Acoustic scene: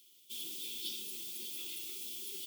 park